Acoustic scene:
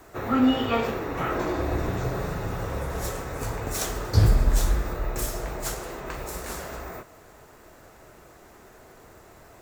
elevator